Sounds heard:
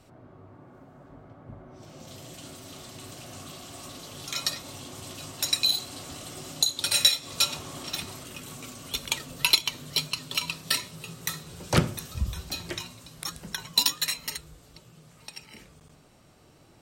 cutlery dishes, door open close, running water